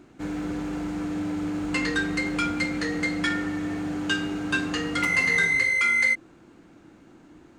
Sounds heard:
microwave, phone ringing